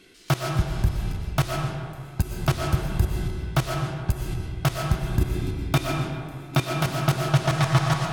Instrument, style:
drum kit, rock